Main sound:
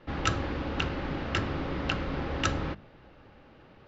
valve